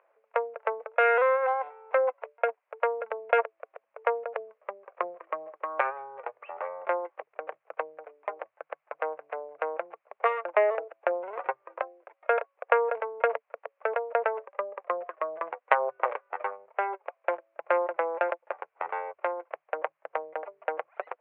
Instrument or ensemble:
acoustic guitar